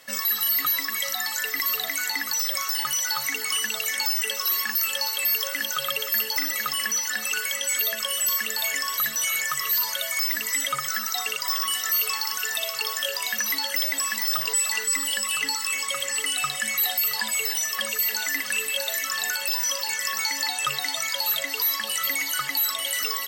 One of the sounds i have designed for Corona Vsti.
Pentatonic scale.